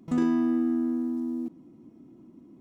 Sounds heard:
acoustic guitar, strum, guitar, plucked string instrument, musical instrument, music